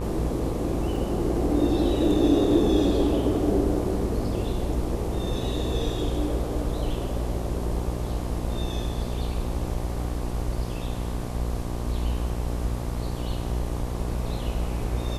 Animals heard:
Blue Jay, Red-eyed Vireo